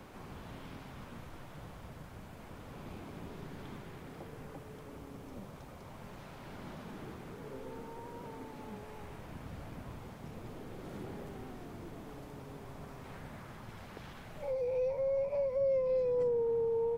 Grey Seal
Young gray seal on the beach of beautiful heligoland in the german north sea looking for his mom. Recorded with a Sennheiser MKE600 and a Rode Blimp with a Dead Wombat using a Tascam DR100 MK2